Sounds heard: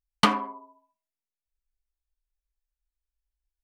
snare drum, drum, percussion, musical instrument, music